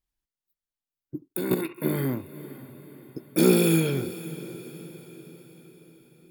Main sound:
throat clearing